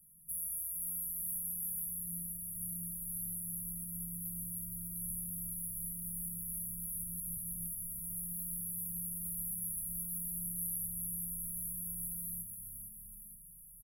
Person shaving face with electric razor, turn on, hum, buzz, turn off